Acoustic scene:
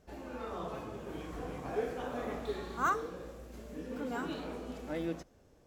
cafe